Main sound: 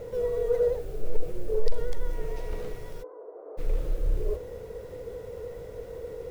mosquito